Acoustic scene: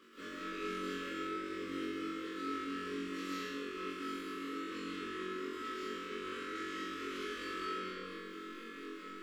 bus